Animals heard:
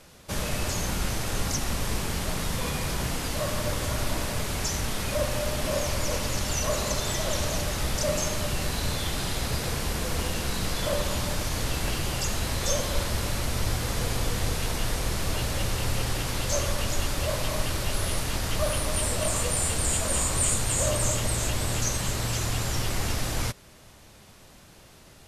Rufous-capped Warbler, White-eared Ground-Sparrow